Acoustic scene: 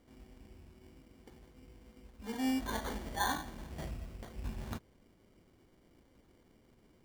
elevator